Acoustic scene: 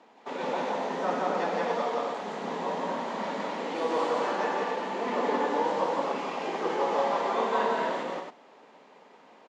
cafe